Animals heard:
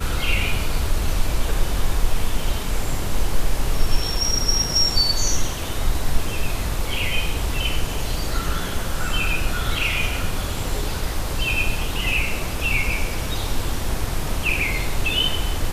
American Crow, American Robin, Black-throated Green Warbler, Eastern Wood pewee, Red-eyed Vireo